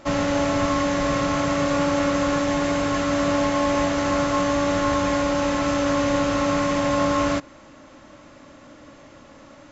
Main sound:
fan